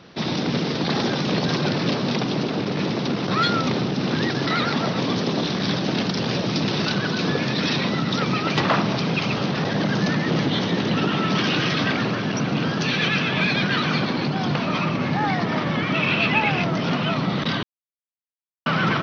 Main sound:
horse neigh